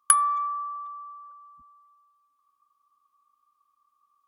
clean re 1
eliasheunincks musicbox-samplepack, i just cleaned it. sounds less organic now.
clean, metal, musicbox, note, sample, toy